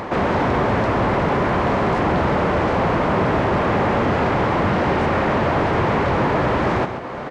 Maastricht Industrial Estate with Nature at Night
Recorded in Maastricht, Limburg, Netherlands on January 8th 2021, around 23:00 (11PM). On an industrial estate. You can hear a factory humming in the first half of the recording, after that you hear the factory process shutting off. Furthermore, there is traffic and other noise (probably the sound of trees and some animals).
Zoom H4 stereo recording.